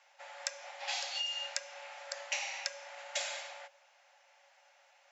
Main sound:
valve